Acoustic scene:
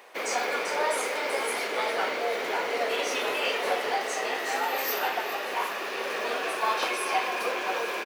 subway